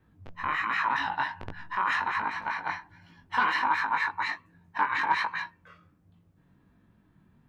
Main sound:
laughter